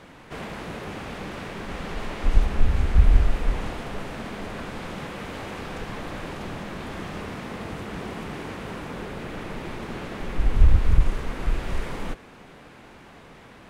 Summer Beach Storm (2)
Ambient recording of waves breaking on the beach at Bournemouth, UK during storm August 2021. Stereo recording 120degrees separation which produces quite a lot of wind noise. Recorded on Zoom H4n Pro using the built in mics.
beach, Bournemouth, cliff, coast, field-recording, ocean, sea, storm, surf, United-Kingdom, waves, wind